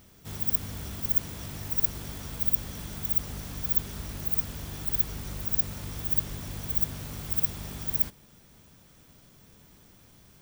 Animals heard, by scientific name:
Platycleis albopunctata